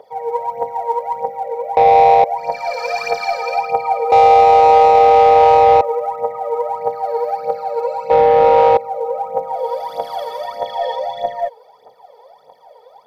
garden chimes 2 stretched pad
Luscious evolving tones derived from
"garden chimes 2" (by monterey2000), run through Metasynth's spectral synth with slow attacks. (Check monterey2000's current license on "garden chimes 2" if you use this sound).